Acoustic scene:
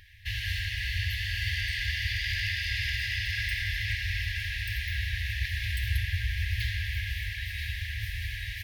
subway station